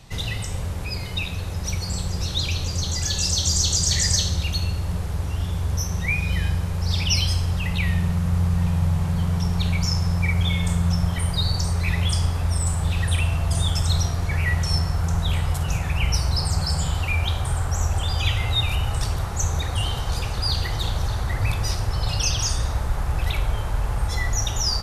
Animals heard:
Gray Catbird, Ovenbird